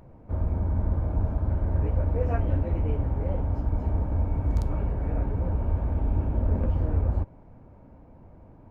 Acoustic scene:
bus